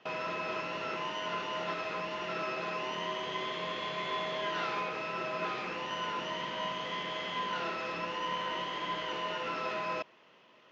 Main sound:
pump